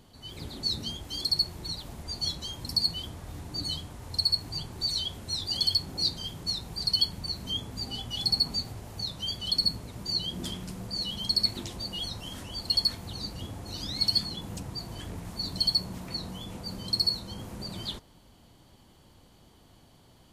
The sound of crickets and goldfinches in the sunflowers in late summer.
ambiance, birds, car, crickets, field-recording, goldfinch, insects, nature, summer, sunflowers